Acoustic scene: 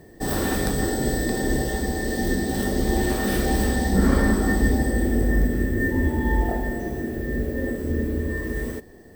elevator